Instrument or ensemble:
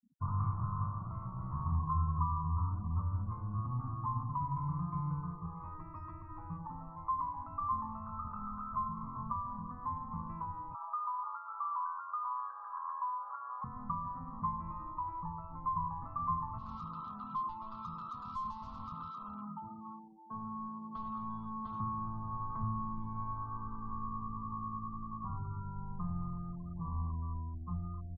solo piano